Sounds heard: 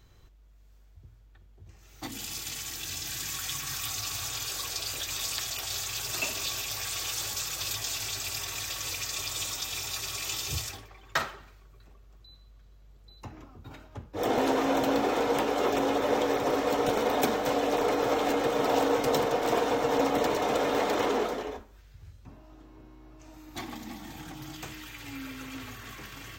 coffee machine, running water